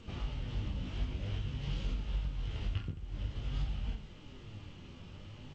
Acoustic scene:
residential area